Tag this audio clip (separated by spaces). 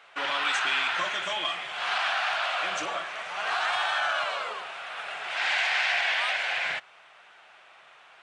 chant crowd OHIO